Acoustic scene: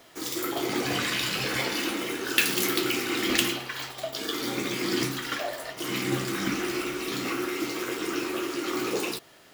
restroom